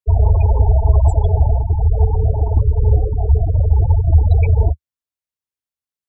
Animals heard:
Gray Catbird, Scarlet Tanager, unidentified bird